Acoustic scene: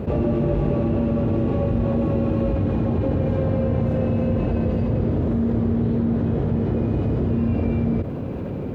subway station